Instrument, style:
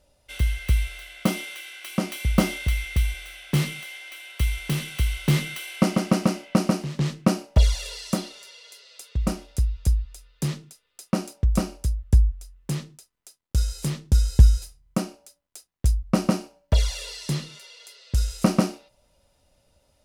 drum kit, rock